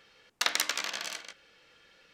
Dice Rolling on Table
A pair of dice being rolled on a wooden table
casino, dice, gambling, game, roll, rolling, table, throwing, yahtzee